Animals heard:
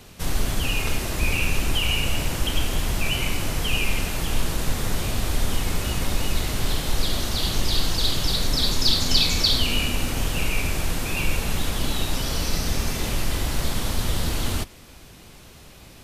American Robin, Black-throated Blue Warbler, Ovenbird, Veery